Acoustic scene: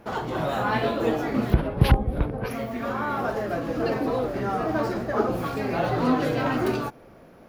restaurant